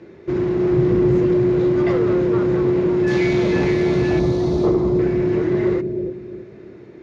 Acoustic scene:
subway